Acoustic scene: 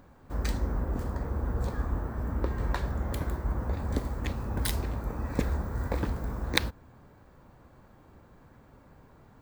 park